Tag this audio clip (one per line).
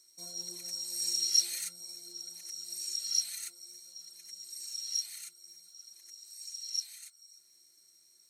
ambient
dark
granular
multi-sample
multisample
synth